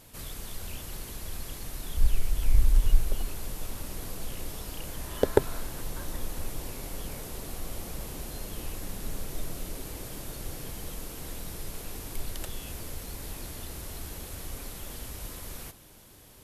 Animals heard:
Erckel's Francolin, Eurasian Skylark